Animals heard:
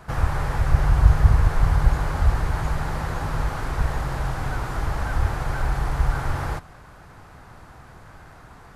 American Crow